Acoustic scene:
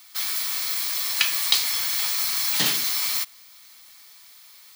restroom